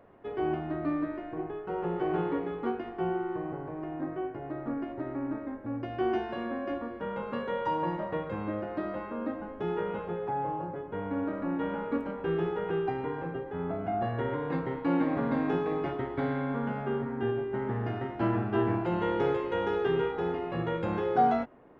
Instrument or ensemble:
solo piano